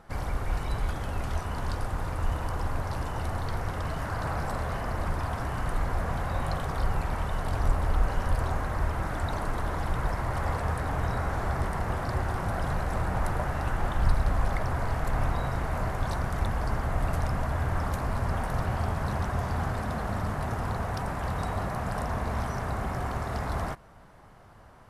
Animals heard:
Northern Cardinal